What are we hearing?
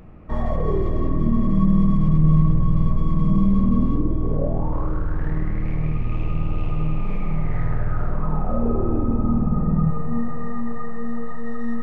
a kind of pad or drone, texture... I don't know.... close your eyes and travel through space!
4 Synthesizers used... subtractive synthesis, fm synthesis, some effects....